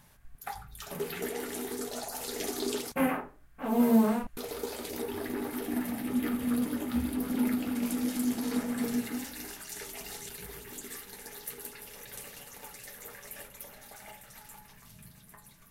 Homemade pee and fart sound
fart, bathroom, pee, Toilet